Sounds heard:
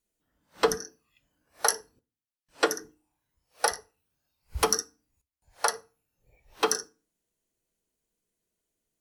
clock, mechanisms